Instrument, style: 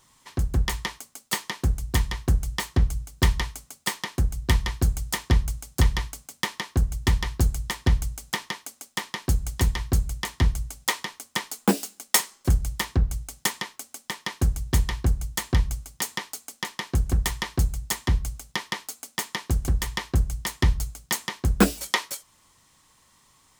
drum kit, afrobeat